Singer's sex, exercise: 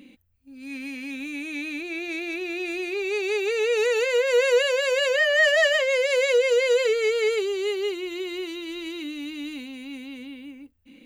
female, scales